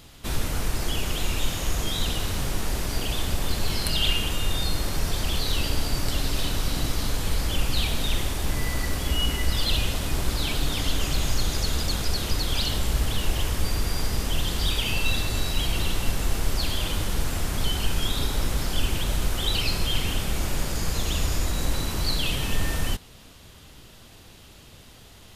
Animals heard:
Black-throated Green Warbler, Hermit Thrush, Ovenbird, Red-eyed Vireo